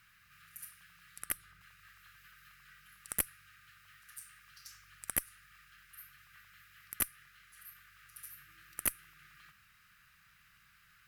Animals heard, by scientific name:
Parasteropleurus perezii